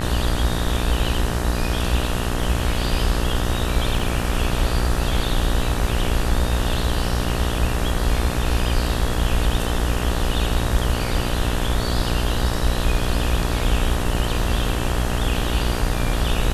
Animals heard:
Eastern Wood-Pewee, Red-eyed Vireo